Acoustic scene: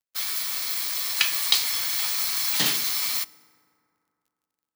restroom